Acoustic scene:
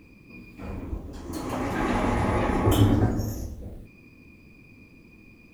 elevator